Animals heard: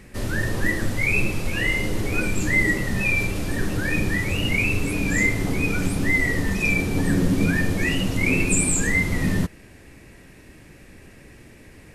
Yellow-backed Oriole, unidentified bird